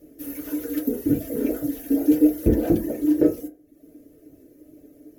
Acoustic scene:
kitchen